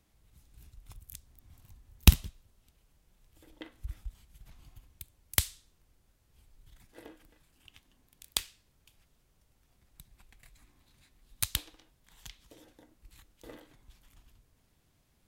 Cracking Sticks One
Sound of popping or crackling wood, log, or kindling burning in a fire. Recorded on a Rode mic and Zoom H4N Pro.
burn, crack, crackle, fire, fireplace, flames, kindling, pop, snap, wood